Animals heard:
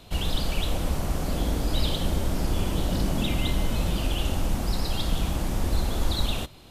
Hermit Thrush, Red-eyed Vireo